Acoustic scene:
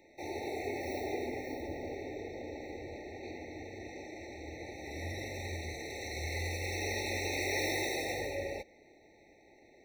residential area